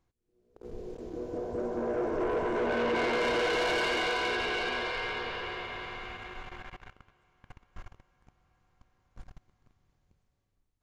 Suspended Cymbal Roll